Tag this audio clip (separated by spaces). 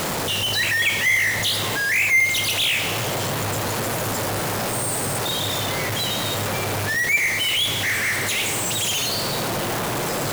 Gloucestershire Woodland birds birdsong blackbird morning nature spring